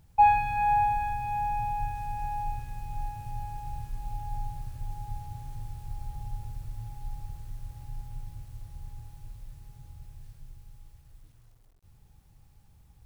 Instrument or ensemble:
grand piano